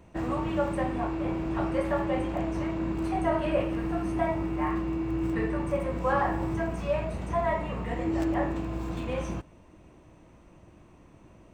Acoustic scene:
subway